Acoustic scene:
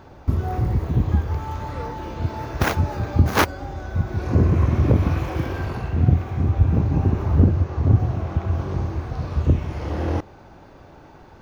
street